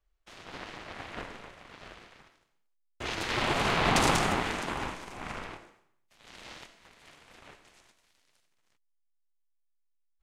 A large and otherworldly sound, processed and manipulated.
processed, large, otherworldly, manipulated